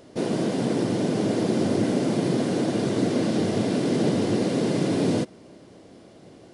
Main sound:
waves